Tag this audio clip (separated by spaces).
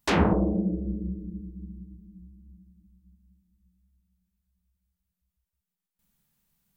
image-to-sound drum Reason processed dare-26 tom tom-drum